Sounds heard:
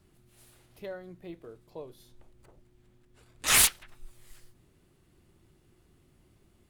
tearing